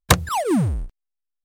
Turning off a futuristic TV
Bwooooooop! Recorded for the visual novel, "The Pizza Delivery Boy Who Saved the World".
turning-off, off, tv, bwoop, turn, turn-off, television